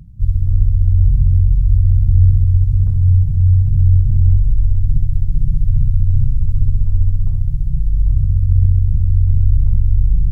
sh Star Engine 1
Developed for use as background sound/ambience for science fiction interiors. M-Audio Venom synthesizer. Low-level roar with powerful hum, changing slowly over time. Meant to evoke the sense of a starship engine room or a room full of other powerful equipment.
ambiance, futuristic, machine, M-Audio-Venom, science-fiction, synthesized